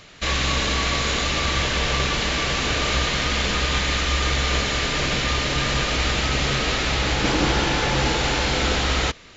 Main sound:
fan